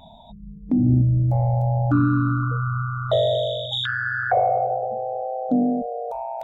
thriller at 100bpm